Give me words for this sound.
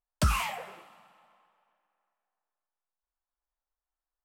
GASP Space Shot 1
Sound FX for SciFi style weapon or equipment action.